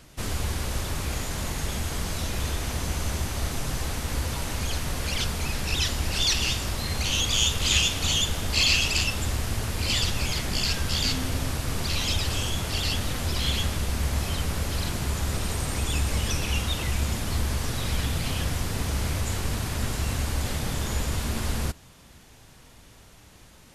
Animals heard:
Crimson-fronted Parakeet